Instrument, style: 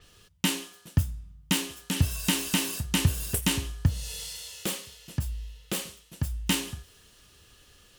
drum kit, funk